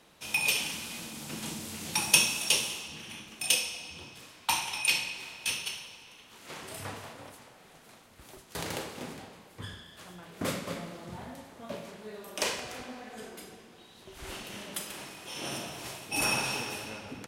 SonicSnap JPPT5 KitchenGlasses
Sounds recorded at Colégio João Paulo II school, Braga, Portugal.
glasses, Joao-Paulo-II, kitchen, Portugal